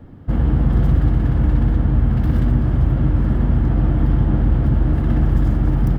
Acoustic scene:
bus